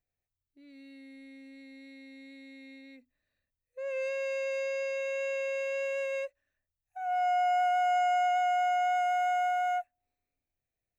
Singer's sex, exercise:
female, long tones